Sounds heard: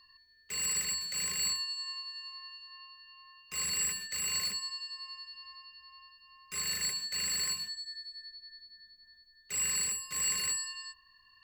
telephone, alarm